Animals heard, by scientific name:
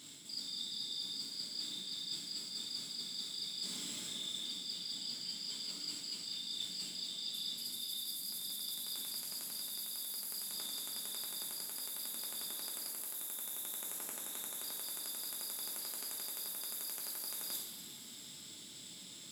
Ducetia japonica